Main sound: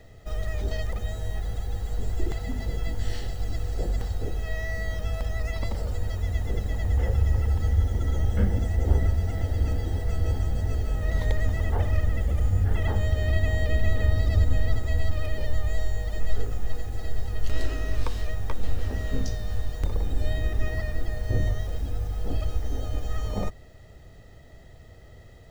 mosquito